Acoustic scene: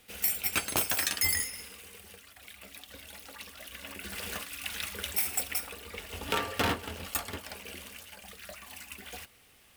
kitchen